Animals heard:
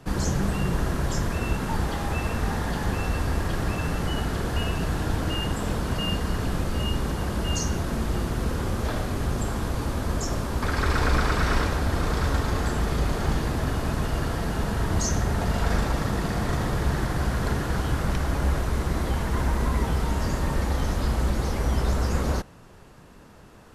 Melodious Blackbird, Rufous-capped Warbler